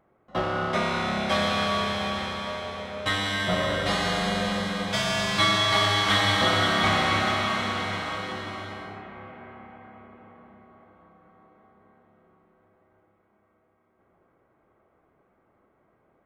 Prepared Piano 3
Created in u-he's software synthesizer Zebra, recorded live to disk in Logic, processed in BIAS Peak.
prepared-piano, synthesized, metallic, abstract, processed